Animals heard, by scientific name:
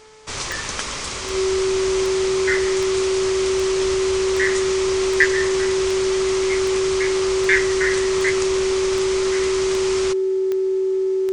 Boana bischoffi